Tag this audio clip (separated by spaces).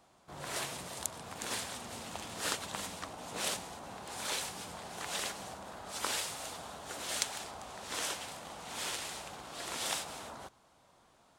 Long Walking